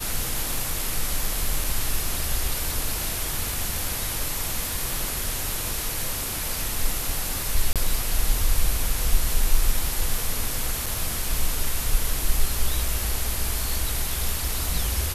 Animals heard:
Eurasian Skylark, Hawaii Amakihi